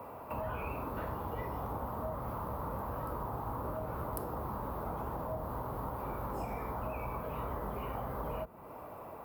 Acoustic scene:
park